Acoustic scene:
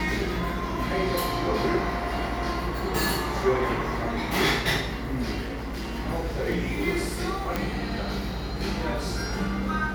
cafe